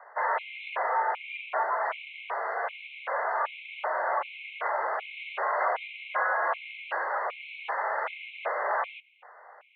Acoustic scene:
restaurant